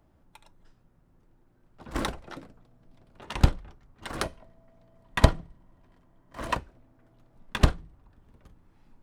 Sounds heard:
slam, door, domestic sounds and home sounds